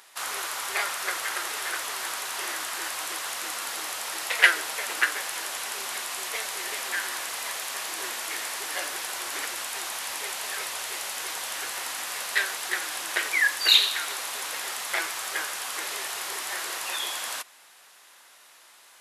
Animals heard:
Gray Catbird